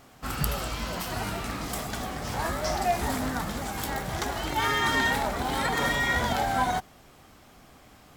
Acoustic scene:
park